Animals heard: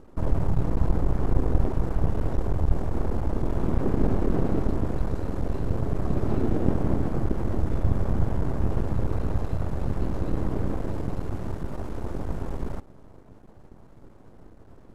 American Goldfinch